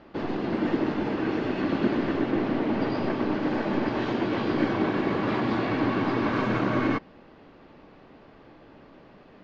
Freight Train Passing By
This is about 2 minutes total. It is of an approaching long freight train passing about 100 yards away in it's entirety. Train was doing around 45 mph. There are NO other background sounds, no traffic, no crossing alarms, no street noise, no airplanes, no people, etc. There are three diesel electric locomotives in the front, then about a mile of freight cars, then one diesel electric locomotive "pushing" from the rear (it almost sounds like a jet engine!). Recorded alongside the tracks in open west Texas desert! Recorded using a Panasonic DVX200 with a Rode shotgun mic & deadcat. Audio extracted from the video file.
locomotive, rail, passenger-train, railway, railroad, train